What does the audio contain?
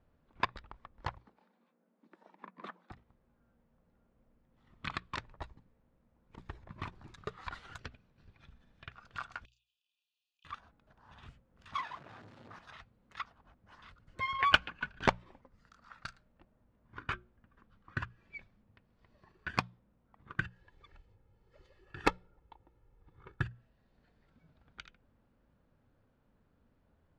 Cassette tape handling / creaky hinge of cassette tape case / fingers taping on plastic / shaking tape
Recorded with Zoom H6N + Rode NTG2
cassette, cassette-tape, tape